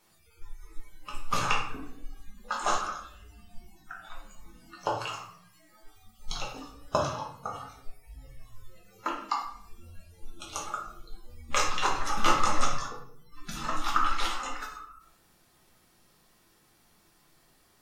splashes splats
playing with a bottle of bio oil for watery sounds